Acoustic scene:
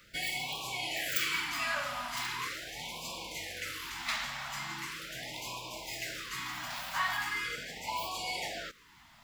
cafe